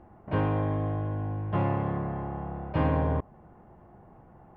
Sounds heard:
piano, keyboard (musical), musical instrument, music